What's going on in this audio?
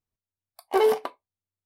Straw being inserted into a takeaway drink.
beverage, bottle, break, cola, cold, container, drink, drinking, fast, fastfood, food, ice, plastic, pop, squash, straw, takeaway, takeout, water